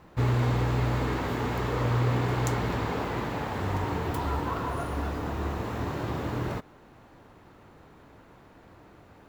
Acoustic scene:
residential area